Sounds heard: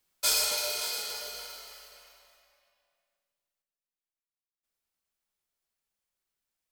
hi-hat, cymbal, percussion, musical instrument, music